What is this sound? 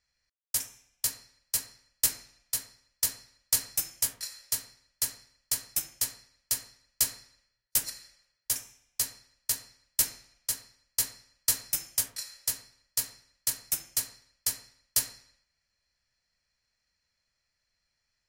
Hi-Hat Metallic Rhytm Techno
Hi-hat metallic rhythm techno...
glitch, glitching, glitchy, groove, hi-hat, house, iron, loop, metal, metallic, percussion, percussive, reverse, reversed, rhythm, techno